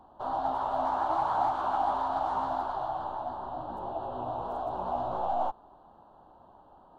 Shimmer Vox CB
drum and bass synth loop dnb 170 BPM key C